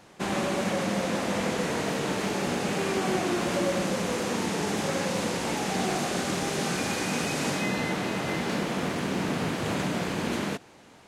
INT Madrid Train Station and Subway Train DAY: spanish speaking, train arrives, board inside train, leave train, platform amb, train leaves
This is an ambient sound effect traveling on the subway system in Madrid at 11:30am, September 2019. The recording is on the platform, then boards, and exits the train; the train then departs and there is a period of platform ambience.
Recorded with Shure MV88 in Mid-side, converted to stereo.